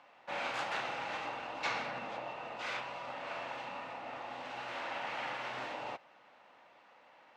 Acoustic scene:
elevator